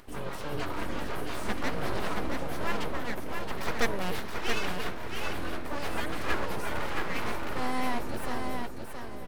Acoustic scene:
crowded indoor